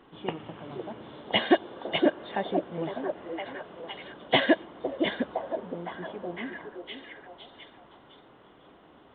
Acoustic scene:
subway station